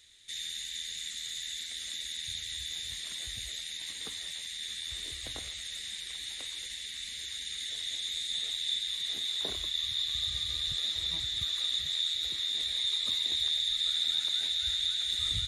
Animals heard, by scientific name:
Chlorocysta vitripennis